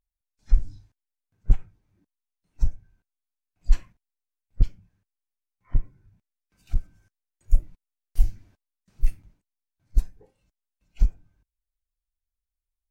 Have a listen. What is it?
dh woosh collection
I whipped a plastic ruler in front of my microphone. Wasn't as cartoony as I wanted, but I did what I could. Is there a way to make it sound more cartoony?